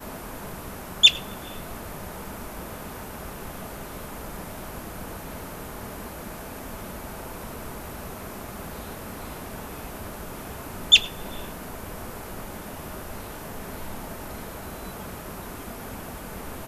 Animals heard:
Clark's Nutcracker, White-crowned Sparrow